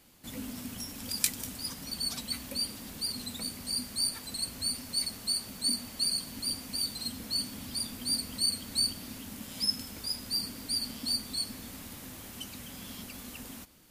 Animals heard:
Rufous Chatterer